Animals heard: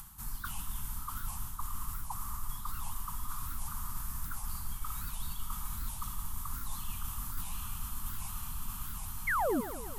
Blue-headed Vireo, Eastern Wood pewee, Hermit Thrush, Red-eyed Vireo, Unknown Mammal